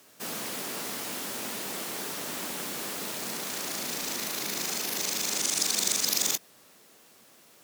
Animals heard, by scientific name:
Omocestus haemorrhoidalis